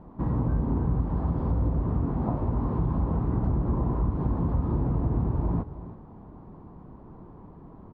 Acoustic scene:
residential area